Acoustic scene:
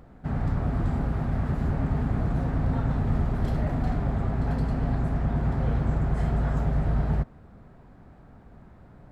bus